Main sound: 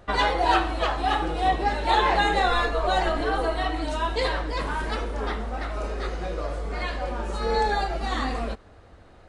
speech